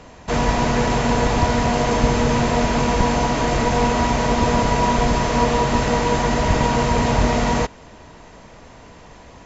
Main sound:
fan